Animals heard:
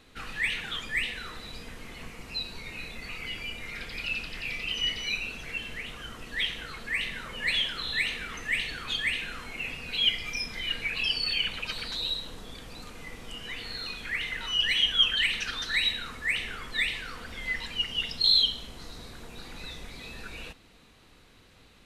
Northern Cardinal, Red-billed Leiothrix